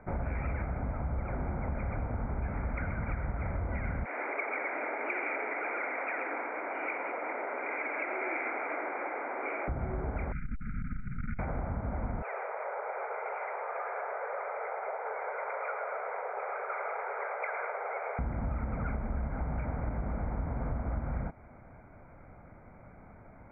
a murder of jackdaws
Despite its menacing (for non-native English speakers, at least) title, it's just a minute-long clip with jackdaws clattering. There was a huge flock of them circling above the slums I reside in, so I took the chance. A usual drone from nearby streets and a murmur of a group of janitors standing in the distance are heard as well. Recorded in the Moscow, at around 9am.
jackdaw, city, nature, drone, murmur, ambience, birds, field-recording